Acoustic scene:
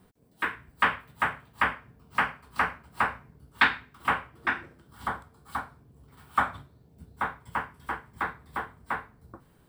kitchen